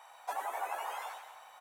magic-spell-06
magical, magic, wizard, magician, witch, spell, rpg, game-sound